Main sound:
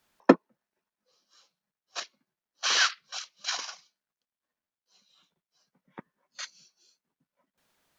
sniff